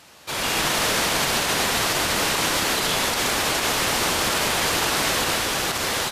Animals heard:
Hermit Thrush, Yellow-bellied Flycatcher